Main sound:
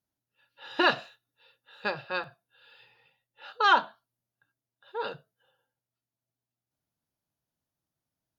laughter